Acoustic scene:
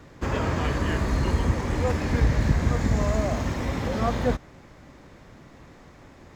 street